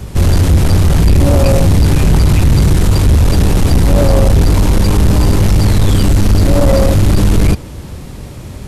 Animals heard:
unidentified bird